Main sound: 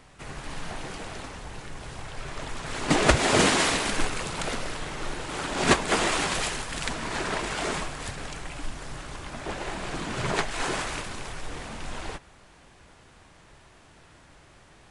waves